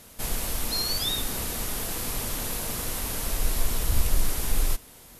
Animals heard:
Hawaii Amakihi